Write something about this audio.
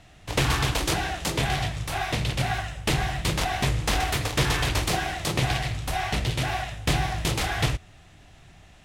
Taiko Body Vocal Beat 120BPM Loop Action Mood Cinematic
Body, Cinematic, Loop, Movie, Mood, Folk, Film, Drums, Beat, Kick, 120BPM, Vocal, Drum, Ethno, Action, Bass, Taiko